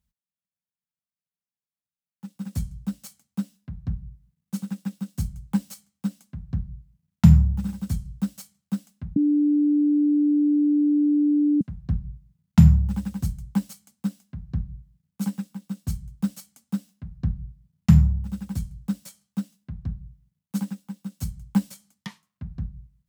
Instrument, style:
drum kit, rock